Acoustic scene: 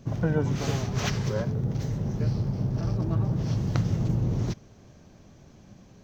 car